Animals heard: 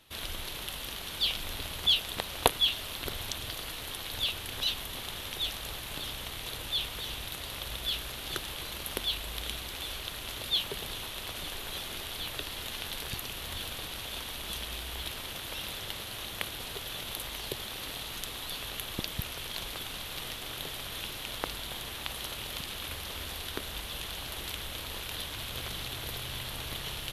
Hawaii Amakihi